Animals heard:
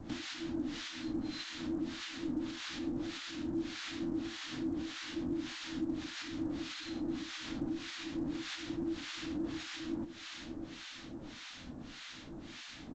Black-throated Green Warbler